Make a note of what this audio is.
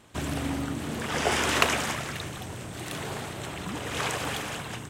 OhioRivermp3WavesGolcondaJuly28th2018
A typical summer soundscape on the bank of the Ohio River in southern Illinois. The low, drone of a huge barge can been heard. Also, the higher-frequency insects are also heard from time to time.
Sound recorded on Saturday July 28th, 2018 at 2:00PM using the Sound Devices 702 and the Audio Technica BP4025 stereo microphone.
River, Summer, Splash, Water